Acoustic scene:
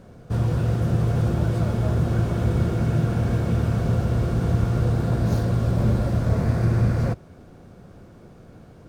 subway